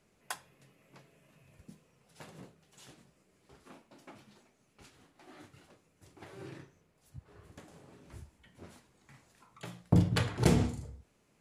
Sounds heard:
door open close, footsteps, light switch